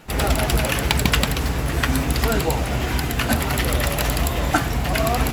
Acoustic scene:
crowded indoor